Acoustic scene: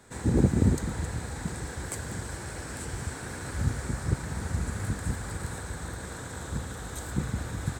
street